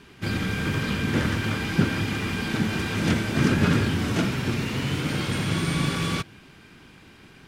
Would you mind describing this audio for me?
bin collection
The bin lorry came down our street the other day so I rushed outside to record it. It makes its way onto the street, and the workmen take the bins and bags out to be put onto the back of the lorry to be emptied. They are then emptied and taken back to where they were.
bin, bin-collection, birds, empty, field-recording, garbage, garbage-truck, lorry, plastic, rubbish, trash, truck, van